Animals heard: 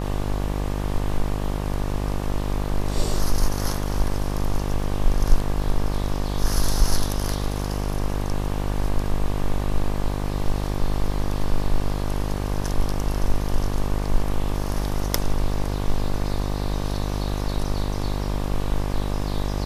Ovenbird